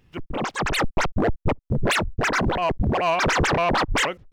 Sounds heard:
scratching (performance technique), musical instrument, music